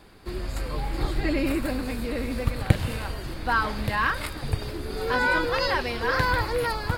Playground with childrens
Playground with games for children. There appear children who play, run and scream while the mothers speak sittings. Understandable dialog in some occasions in Castilian.
Recorded with headword binaural microphones Soundman OKM
spanish, ambience, playground, children, people, atmosphere, mothers, play, binaural, park, kids, woman, field-recording, city